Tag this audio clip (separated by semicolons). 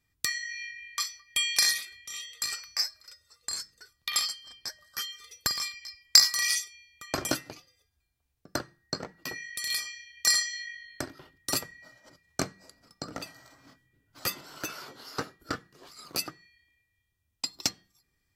sfx; sound; foley; glass; indoor; wine; sounddesign